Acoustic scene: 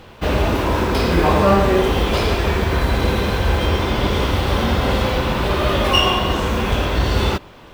subway station